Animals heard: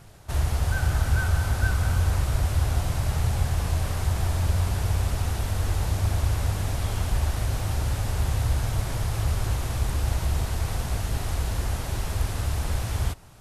American Crow